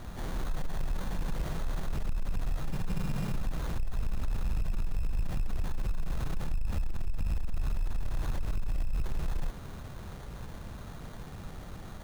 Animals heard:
Rock Wren